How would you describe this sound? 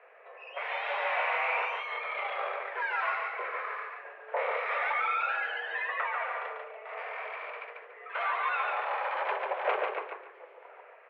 wood door old open close slow creak steps enter
door, close, open, old, slow, creak, wood